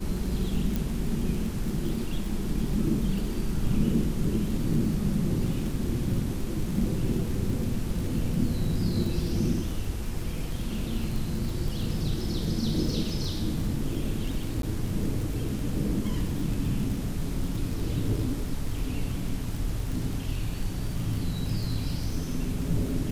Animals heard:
Black-throated Blue Warbler, Black-throated Green Warbler, Ovenbird, Red-eyed Vireo